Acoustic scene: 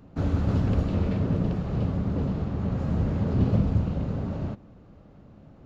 bus